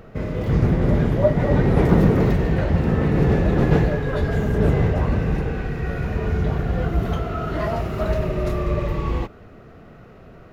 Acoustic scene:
subway